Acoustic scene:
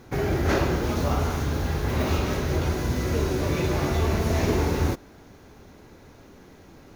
restaurant